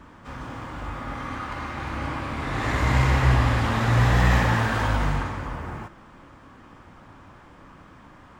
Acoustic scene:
street